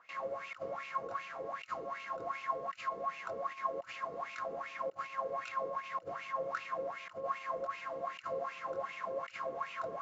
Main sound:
valve